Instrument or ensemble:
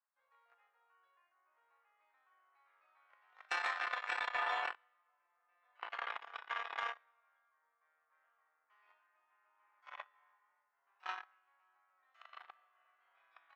solo piano